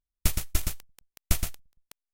heavy drum loop created from a noise source